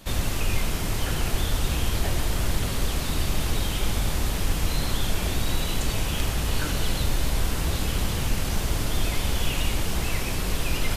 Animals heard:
American Robin, Blue-headed Vireo, Eastern Wood pewee